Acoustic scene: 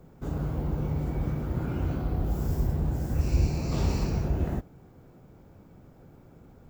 residential area